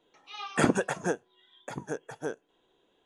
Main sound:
throat clearing